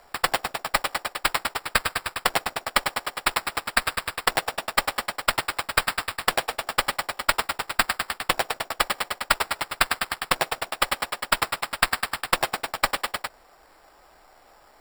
Drum Loop Solo Clap - 119 Bpm
bpm, 119, solo, loop, clap